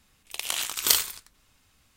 Coins sliding around in a plastic tub.
Coins, Jangle, Money